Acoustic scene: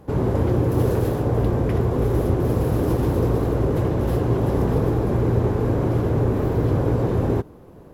subway